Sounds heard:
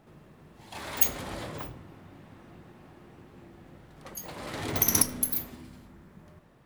sliding door, door, domestic sounds and home sounds